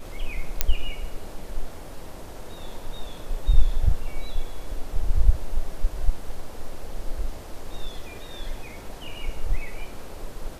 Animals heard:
American Robin, Blue Jay, Wood Thrush